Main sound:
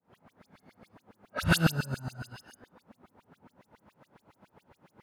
sigh